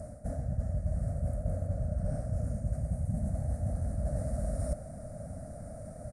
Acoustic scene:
street